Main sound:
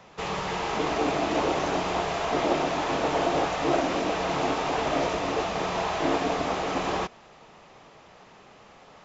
pump